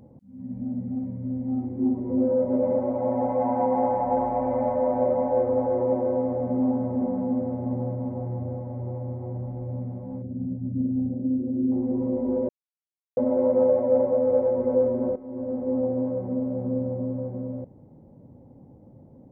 ab merge atmos
a evolving sweepy pad with suspense
horror, pad, drone, evolving